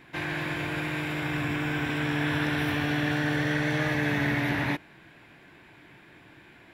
snowmobiles pass by far